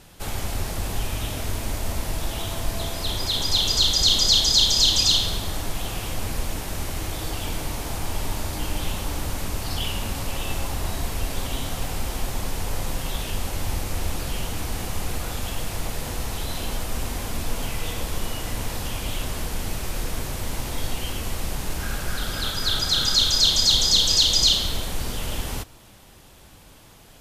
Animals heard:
American Crow, Hermit Thrush, Ovenbird, Red-eyed Vireo